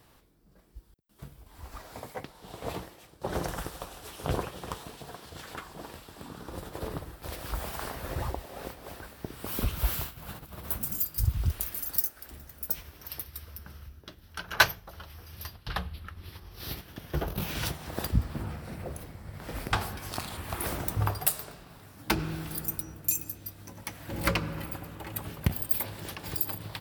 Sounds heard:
door open close, keychain